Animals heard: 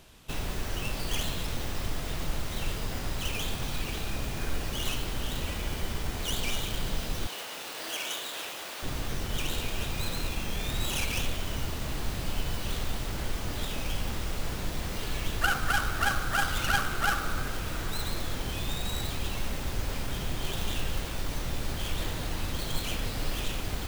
American Crow, Eastern Wood pewee, Red-eyed Vireo, Tufted Titmouse